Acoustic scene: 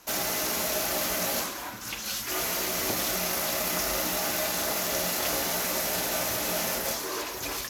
kitchen